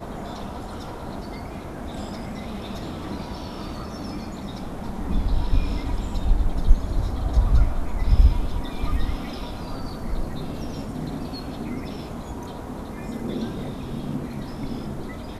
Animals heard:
Canada Goose, Red-winged Blackbird, unidentified bird